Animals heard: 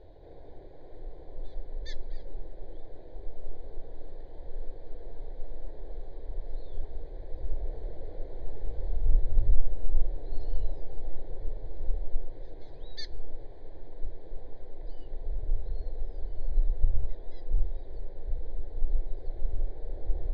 Hawaii Amakihi